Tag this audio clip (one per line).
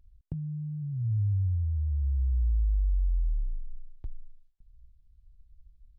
down
off
power
sci
turn